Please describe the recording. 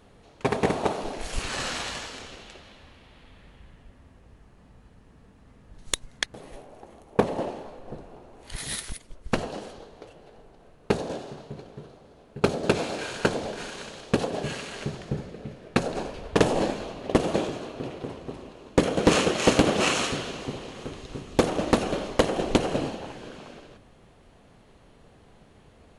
A series of short bangs and booms from a nearby firework display recorded from my attic room.
warfare, dynamite, fireworks, pyrotechnics, gunfire, bombs